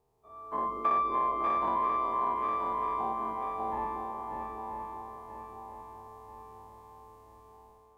Short Piano Intro 3
Short simple Piano intro for various use in movies and games. You can find more like these in my pack "Piano Intros"
;) Thank you!
audacity, cinematic, recording, Beautiful, dramatic, movie, Keys, Background, Tascam-DR40, Ambiance, Short-film, Piano, game, film, Field-recorder, music, Tascam